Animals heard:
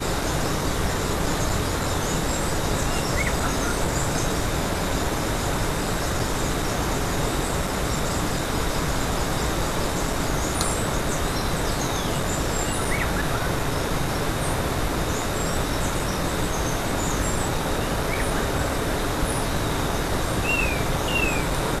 Black-capped Tanager, Golden-faced Tyrannulet, Steely-vented Hummingbird, Whiskered Wren